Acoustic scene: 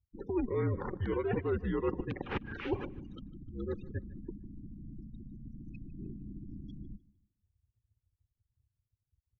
car